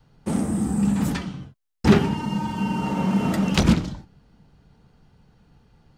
Recorded this cool sounding door in a hypermarket while shooting in Hungary. Open - close. Zoom h6 + NTG3.